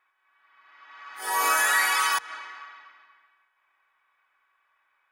Heal Short
holy, healer, spell, priest, heal, skill